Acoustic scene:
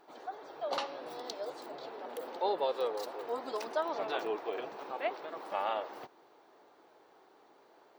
residential area